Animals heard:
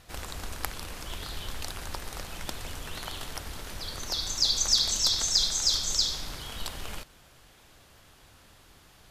Ovenbird, Red-eyed Vireo